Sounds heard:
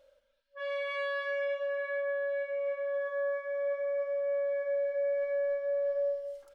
wind instrument and woodwind instrument, musical instrument, music